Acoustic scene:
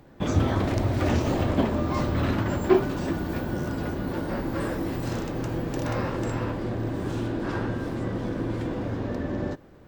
bus